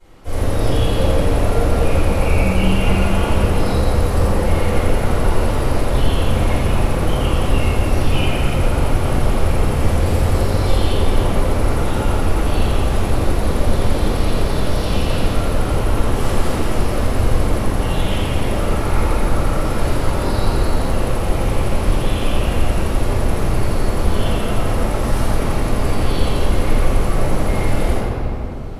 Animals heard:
American Robin, Red-eyed Vireo